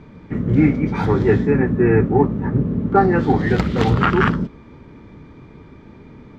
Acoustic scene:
car